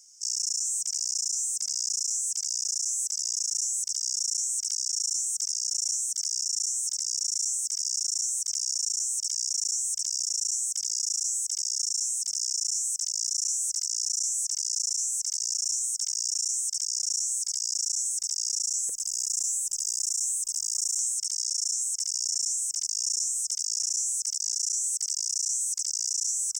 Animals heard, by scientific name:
Amphipsalta zelandica